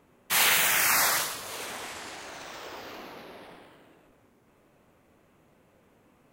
Sampled from my beloved Yamaha RM1x groovebox (that later got stolen during a break-in).
Yamaha-RM1x, fx